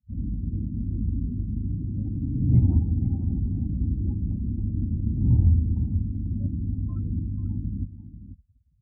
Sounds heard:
train, rail transport, vehicle